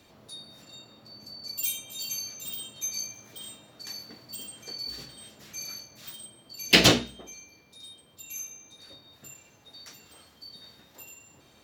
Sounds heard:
bell ringing, door open close, footsteps